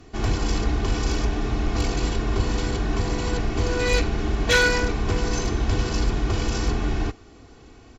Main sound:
slide rail